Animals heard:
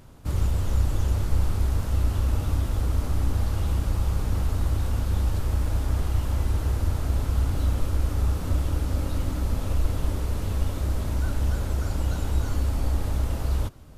American Crow, Black-and-white Warbler, Black-throated Green Warbler, Red-eyed Vireo